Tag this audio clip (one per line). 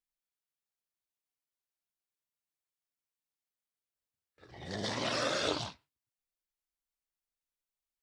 beast
creature
growl
horror
moan
monster
roar
undead
zombie